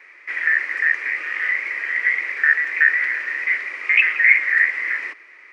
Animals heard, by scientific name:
Boana bischoffi, Scinax perereca, Sphaenorhynchus surdus